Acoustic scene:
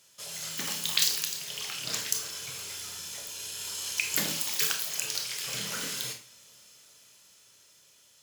restroom